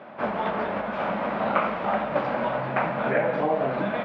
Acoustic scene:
restaurant